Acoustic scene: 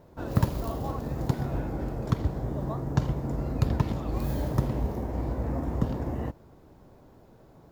park